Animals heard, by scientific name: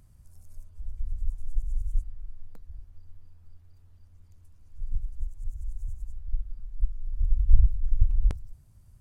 Pseudochorthippus parallelus